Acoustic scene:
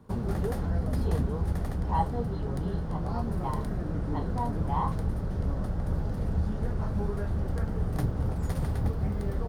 bus